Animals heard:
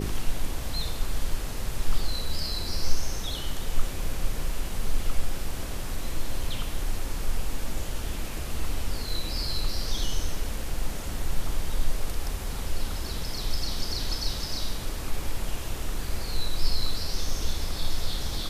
Black-throated Blue Warbler, Blue-headed Vireo, Ovenbird